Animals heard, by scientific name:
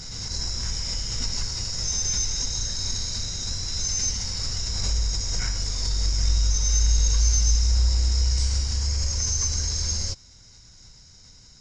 Pithecopus azureus